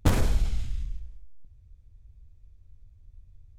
4th cannon-like boom. Made in Audacity.